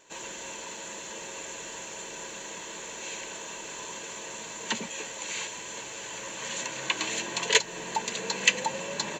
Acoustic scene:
car